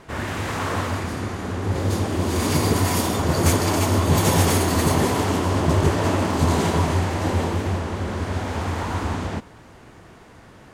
City ambient 01
town, field-recording, ambience, noise, ambient, city, traffic, stereo, street